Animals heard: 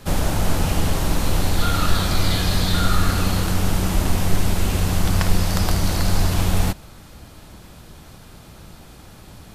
American Crow, Chestnut-sided Warbler, Ovenbird